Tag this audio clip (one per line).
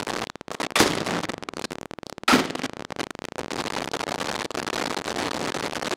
closing
bang-shut